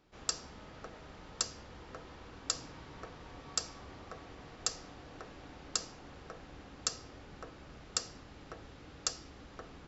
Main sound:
valve